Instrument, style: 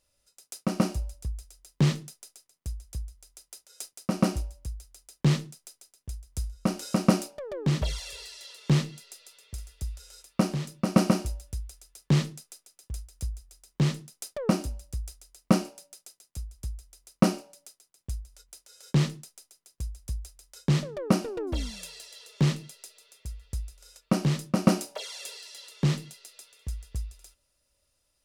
drum kit, rock